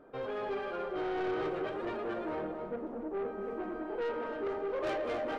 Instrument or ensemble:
wind octet